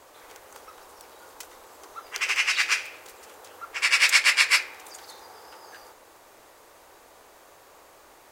A Magpie around the birdfieding in the winter.
Mikrophones 2 OM1(line-audio)
Wind protect Röde WS8